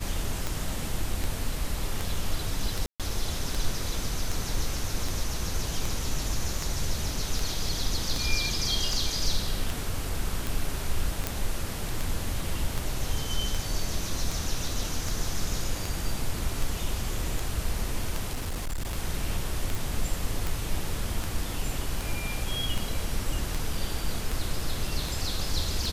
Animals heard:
Chipping Sparrow, Hermit Thrush, Ovenbird